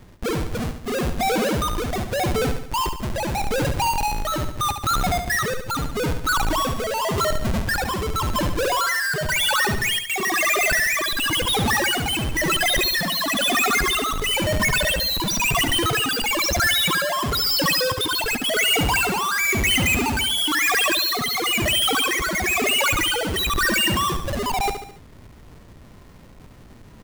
Robot kind of high pitch sounds
Robotic speaking gibberish sounds
talk, data, automation, mechanical, analog, droid, computer, command, machine, speech, bionic, galaxy, spaceship, electronic, robot, alien, android, intelligent, gadget, robotic, application, interface, cyborg, space, artificial